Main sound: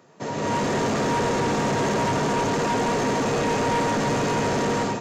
fan